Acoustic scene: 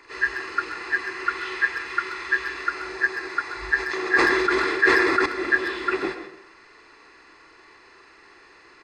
car